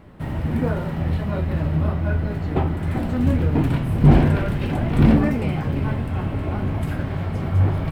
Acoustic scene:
bus